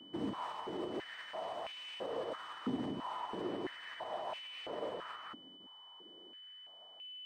Recorded from inside a car going ~65MPH with a broken Skullcandy headset microphone. All windows were open.
Car, driving, noise, open, white, whitenoise, wind, window, windows